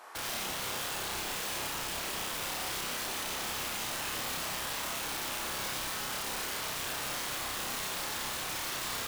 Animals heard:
Black-capped Chickadee, Northern Cardinal